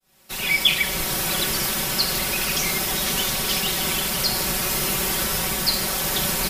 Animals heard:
Mariqua Sunbird